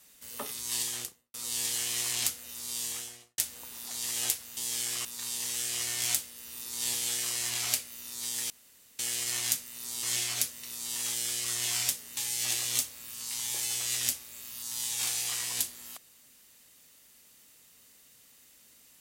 Long recording of a Jacob's Ladder constructed by a friend of mine. Near the end of the recording, the arc crosses through a sheet of paper several times.
This was taken from the audio track of a video shoot. Recorded with the internal microphone of a Sony DCR-TRV8 Handycam.
Still frame from the video, showing a close-up of the paper:
arc, buzz, crackle, effects, electric, electrical, electricity, flickr, fx, shock, spark, unprocessed, zap